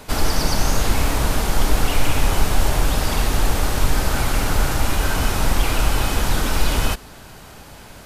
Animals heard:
Black-throated Blue Warbler, Red-breasted Nuthatch, Red-eyed Vireo